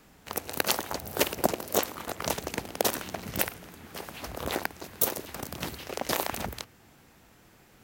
Walking on icy gravel.
Crunchy, Field-Recording, Footsteps, Walking